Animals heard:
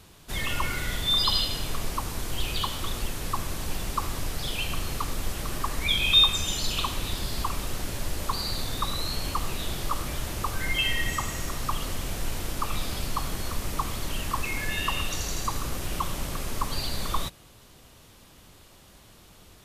Eastern Wood pewee, Red-eyed Vireo, Unknown Mammal, Wood Thrush